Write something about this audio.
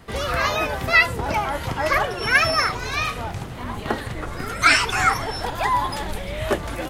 Field recording of kids swinging at a park during the day.